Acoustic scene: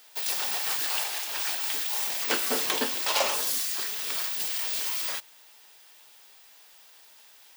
kitchen